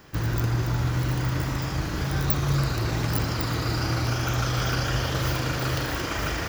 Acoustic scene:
street